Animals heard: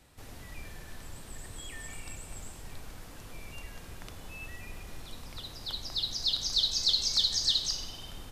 Black-and-white Warbler, Ovenbird, Wood Thrush